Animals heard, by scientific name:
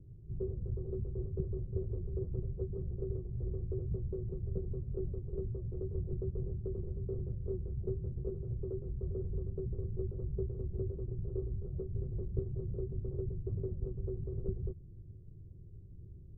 Boana faber, Dendropsophus minutus, Elachistocleis bicolor, Sphaenorhynchus surdus